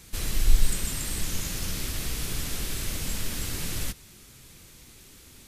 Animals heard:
Golden-crowned Kinglet, Mountain Chickadee